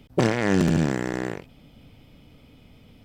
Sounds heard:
fart